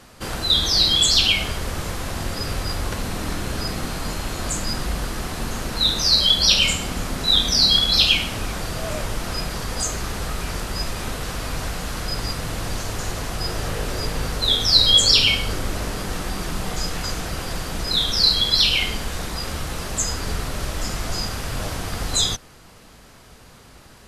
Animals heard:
Rufous-breasted Wren